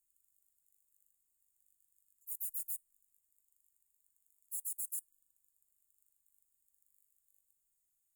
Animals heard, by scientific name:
Phyllomimus inversus